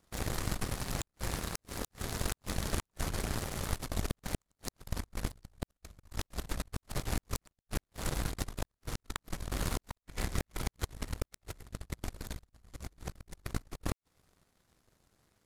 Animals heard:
Mallard